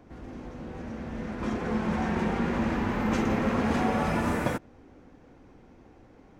Trains coming and going
Trains coming to the station and going. Recorded with a Zoom H2
ambience, cars, engine, field-recording, movement, rails, trains